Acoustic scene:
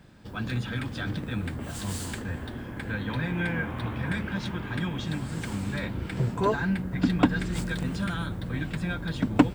car